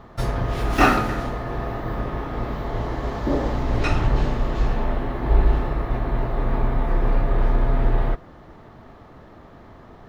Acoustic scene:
elevator